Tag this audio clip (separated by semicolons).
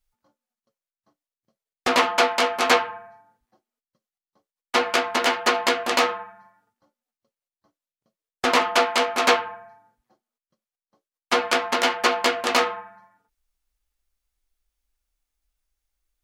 Foundation; Doll; Indian; Tabla; Drums; Kalsi; Percussion; Bhangra; Drumming; Dohl